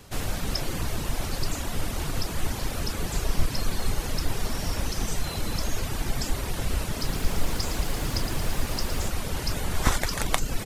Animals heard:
Black-throated Green Warbler